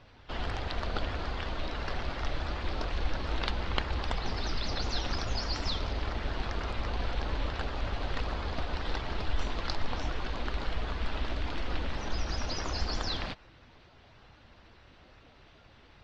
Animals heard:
Chestnut-sided Warbler